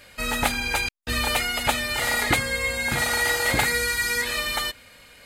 Bagpipes in Pitlochery
On the 7th of October 2007 the 10 km run took place in Pitlochry / Scotland.
At the end, there was some bagpipe music for the runners and the supporters and I managed to record it, standing quiet close to it. Very loud, very moving!
Soundman OKM II and Sharp Minidisk MD-DR 470H.
bagpipes, binaural, environmental-sounds-research, field-recording, music, pipeband, scotland